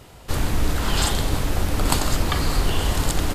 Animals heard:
Red-eyed Vireo